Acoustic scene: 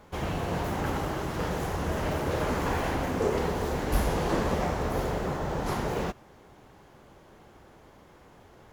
subway station